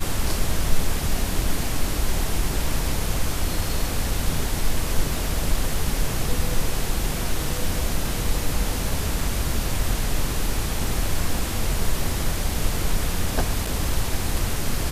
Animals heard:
Black-throated Green Warbler